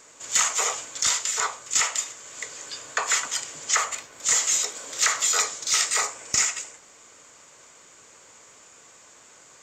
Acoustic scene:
kitchen